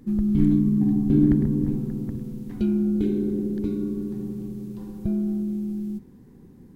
Samples gongs0
3 gongs rexorded by themselves. Then I layered the lines....
himalayan, gongs, 3, resonance, indonesian, vibration